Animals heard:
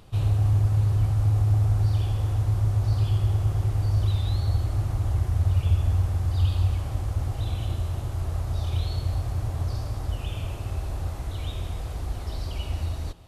Eastern Wood-Pewee, Ovenbird, Red-eyed Vireo